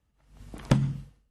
Closing a 64 years old book, hard covered and filled with a very thin kind of paper.
household, percussive, loop, noise, book, paper, lofi